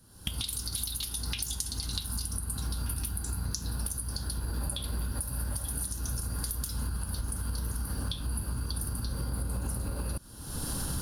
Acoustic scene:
kitchen